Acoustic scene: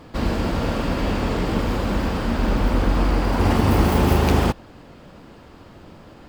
residential area